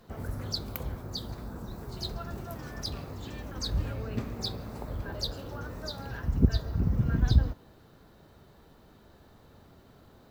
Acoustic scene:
park